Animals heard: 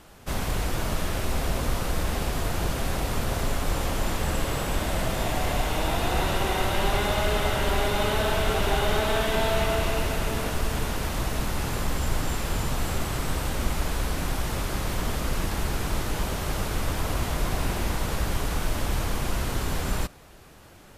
Golden-crowned Kinglet